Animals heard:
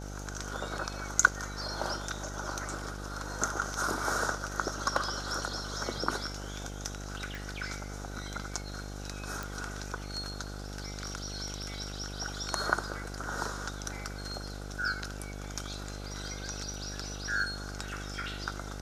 Apapane, Hawaii Akepa, Hawaii Amakihi, Iiwi, Omao